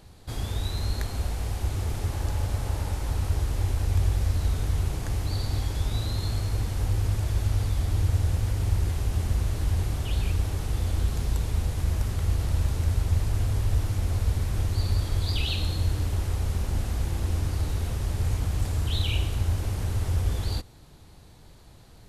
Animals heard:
Eastern Wood-Pewee, Red-eyed Vireo